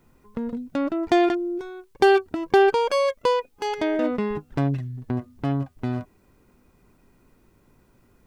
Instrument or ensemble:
acoustic guitar